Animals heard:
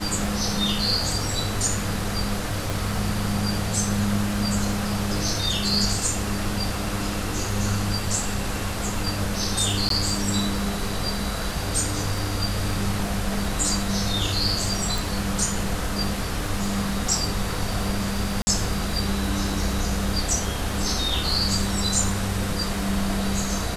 Orange-billed Nightingale-Thrush